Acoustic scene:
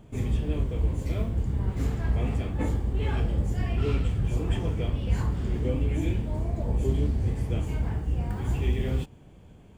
crowded indoor